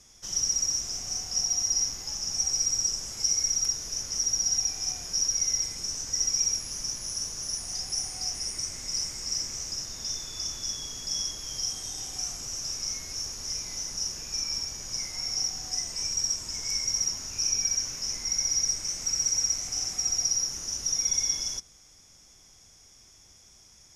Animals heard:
Amazonian Grosbeak, Fasciated Antshrike, Hauxwell's Thrush, Plumbeous Antbird, Ruddy Pigeon, Thrush-like Wren, unidentified bird